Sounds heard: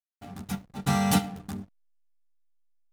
guitar, plucked string instrument, musical instrument, music